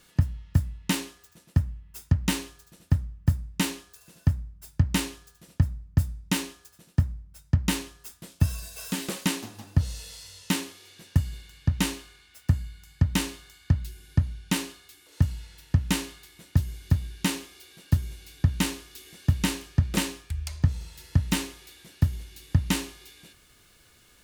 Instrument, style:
drum kit, rock